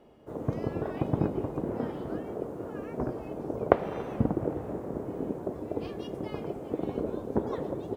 Some smallish fireworks at semi-close perspective, not much cheering.
AKG C522, DMP3, M-Audio 1010, Ardour.
fireworks, new-years-eve, pyrotechnic